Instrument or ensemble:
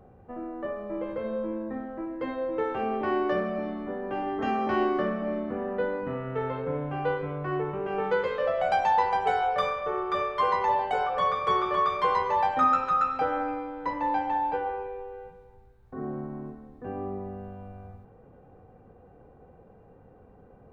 solo piano